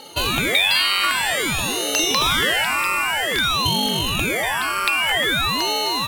Metal Windchime (Processed) - A MakeNoise Morphagene Reel
A high-pitched, metal windchime, sent through some granular processing software. The reel is divided into two, long halves: one with the sound playing forwards and one with it playing in reverse. This means I can easily switch from forward to reverse without tuning issues, simply by applying CV to the Morphagene's 'Slide' control.
bell, chime, chimes, chiming, clang, ding, fairy, jingle, magic, make-noise, makenoise, metal, metallic, mgreel, morphagene, percussion, ping, reel, ring, ringing, sparkle, sparkly, spell, ting, tinkle, tinkling, tinkly, wind-chime, windchime